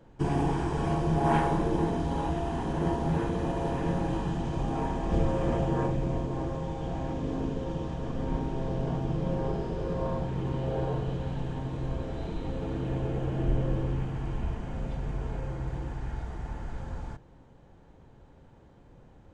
just one airplane passing by... enjoy